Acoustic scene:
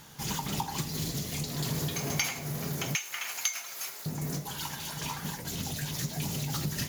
kitchen